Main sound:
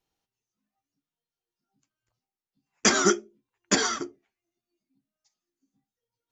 cough